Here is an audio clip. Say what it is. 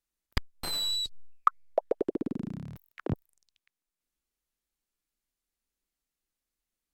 A really strange FM patch that I made on my Nord Modular, he really has a mind of his own.
modular, fm, glitch, synth, nord, funny, noise